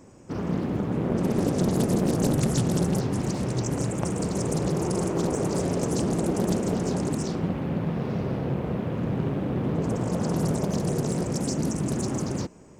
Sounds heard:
bird vocalization and bird call and bird song, bird, wild animals, animal